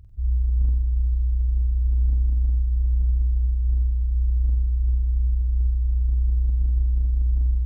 sound chamber pt I
Sound Chamber, Funkhaus Berlin